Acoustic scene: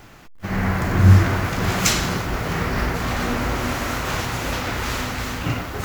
restroom